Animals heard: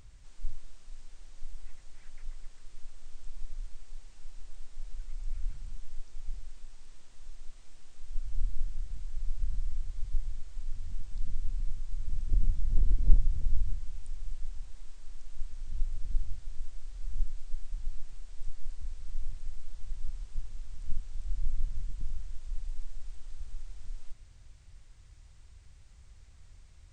Band-rumped Storm-Petrel